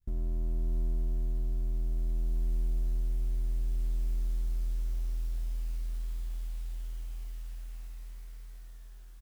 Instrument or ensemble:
fm piano